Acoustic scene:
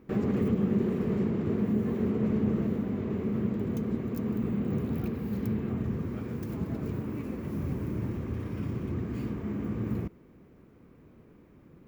subway